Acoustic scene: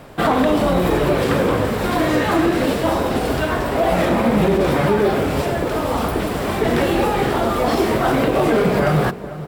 subway station